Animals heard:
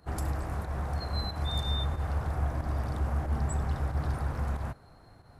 Black-capped Chickadee